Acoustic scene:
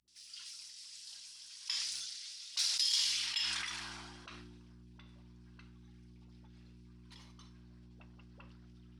kitchen